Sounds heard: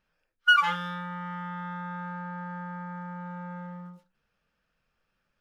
wind instrument and woodwind instrument, musical instrument, music